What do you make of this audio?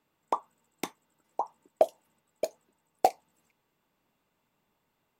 Popping noises
Various human made popping sounds.